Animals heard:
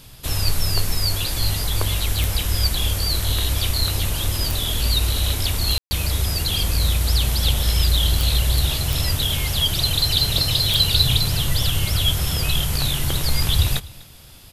Eurasian Skylark, Hawaii Amakihi